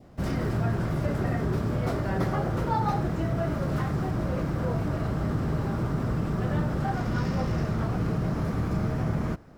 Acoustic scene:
subway